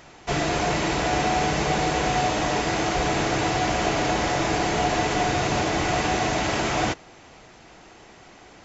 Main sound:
fan